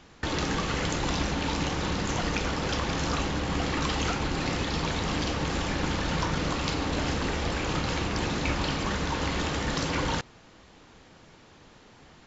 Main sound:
pump